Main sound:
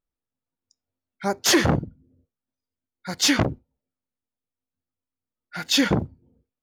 sneeze